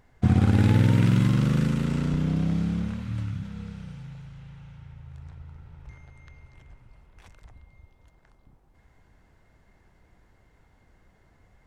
sounds of triumph bonneville speedmaster motorcycle
various sounds of a bonneville speedmaster motorcycle
speedmaster, motorcycle, bonneville